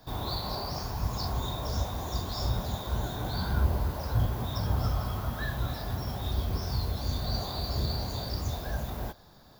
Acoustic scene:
park